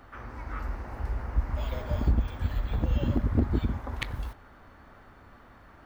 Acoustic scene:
residential area